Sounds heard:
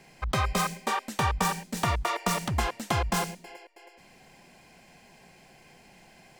drum kit, percussion, musical instrument, music